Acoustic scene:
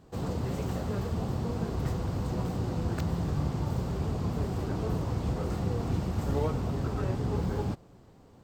subway